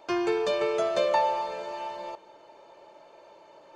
piano riff 01
Recorded in cAVe studio Plzen 2007.
you can support me by sending me some money:
keyboard, smooth, reverb, arpeggio, piano, keys, ambient, chillout, verby, loopable, dream, fantasy, riff